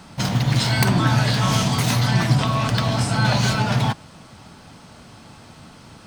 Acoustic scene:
restaurant